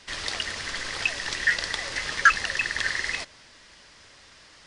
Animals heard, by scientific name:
Boana bischoffi, Elachistocleis bicolor, Physalaemus cuvieri, Sphaenorhynchus surdus